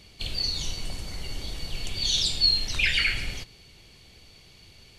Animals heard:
Apapane, Iiwi, Omao, Warbling White-eye